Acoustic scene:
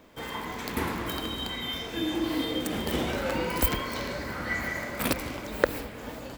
subway station